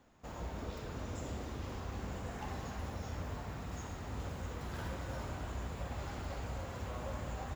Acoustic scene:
subway station